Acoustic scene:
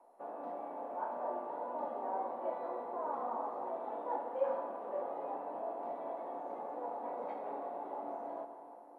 cafe